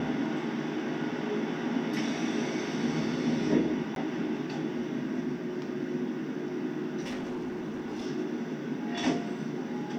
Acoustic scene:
subway